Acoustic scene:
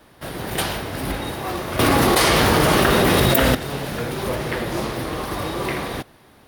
subway station